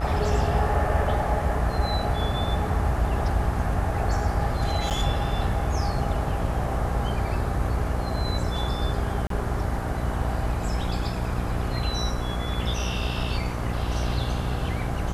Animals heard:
Black-capped Chickadee, Common Grackle, Gray Catbird, Northern Flicker, Red-winged Blackbird